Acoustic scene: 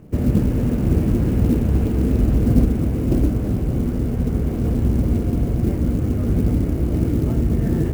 subway